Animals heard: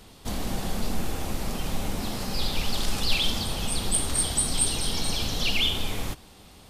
Blackpoll Warbler, Ovenbird, Red-eyed Vireo